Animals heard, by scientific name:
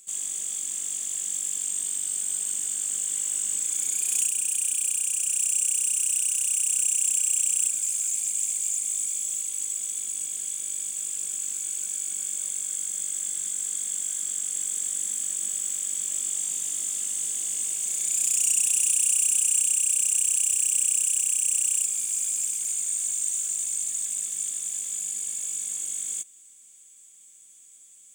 Mecopoda elongata